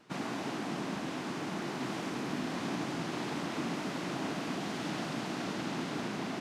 Ano Nuevo Pacific Coast Waves
Crashing waves recorded Ano Nuevo State Park at Franklin Point, California